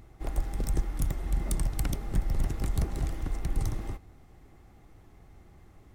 Keyboard Typing
This is the sound of typing on a keyboard on a laptop